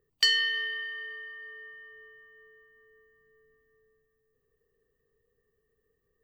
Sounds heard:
bell